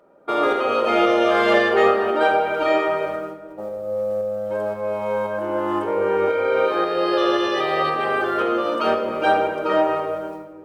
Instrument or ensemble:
wind octet